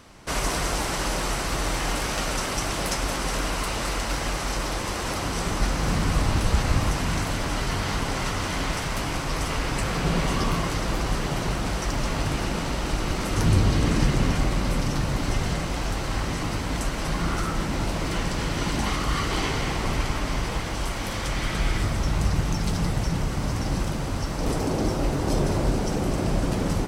VN860880 storm lightning
flood, lightning, storm